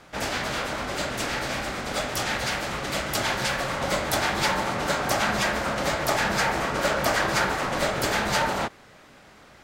Petunia engine 1
Recording made in the engine room of a DFDS Seaways containership while the motor was starting um for departure.